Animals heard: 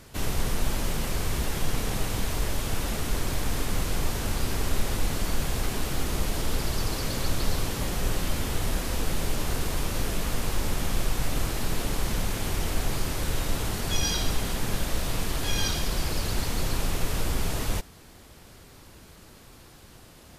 Blue Jay, Chestnut-sided Warbler, Eastern Wood pewee, Ovenbird